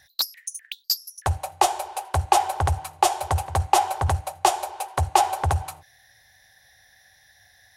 Zajo Loop22 02 allinone-rwrk
a few experiments processing one of the beautiful hip-hop beat uploaded by Zajo (see remix link above)
all variations in one file, (also available as individual loops)
drumnbass, loop, beat, processing, pitch, dj, downtempo, idm, mix, drum, drum-track, compression, hiphop, filter, breakbeat, dub, dirty, glitch, percussive, heavy, distorsion, liquid, dnb, club, phaser, construction-kit, hard, double-tempo, electro, phat